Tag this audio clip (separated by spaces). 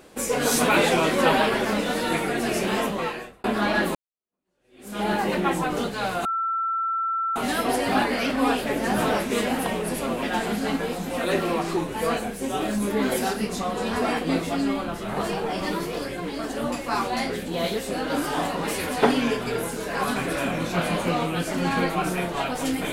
multi-language crowd soundscape background dnr talking college noise people restaurant atmosphere fish-and-chips ambient trinity